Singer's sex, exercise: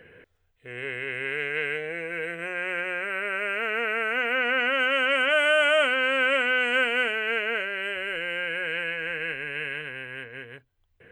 male, scales